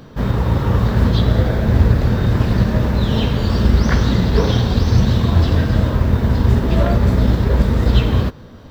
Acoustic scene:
residential area